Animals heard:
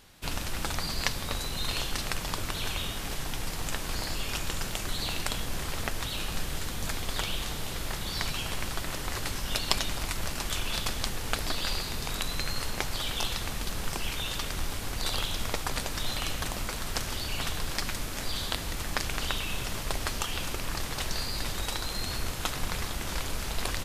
Eastern Wood pewee, Red-eyed Vireo